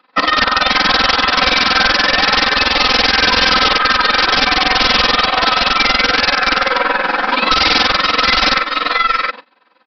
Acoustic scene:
park